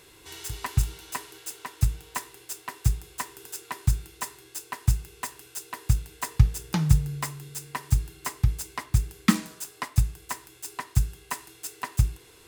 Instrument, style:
drum kit, latin